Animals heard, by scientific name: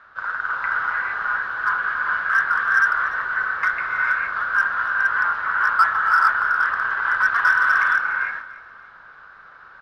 Boana bischoffi, Sphaenorhynchus surdus